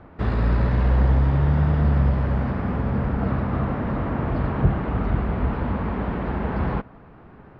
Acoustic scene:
residential area